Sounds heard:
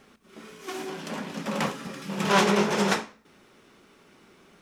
squeak